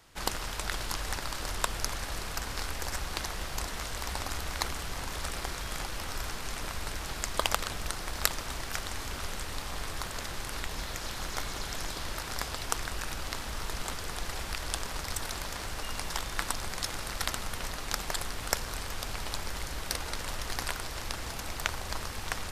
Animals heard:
Hermit Thrush, Ovenbird